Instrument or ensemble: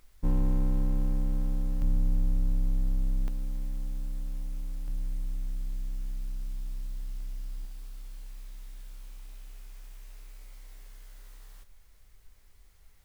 fm piano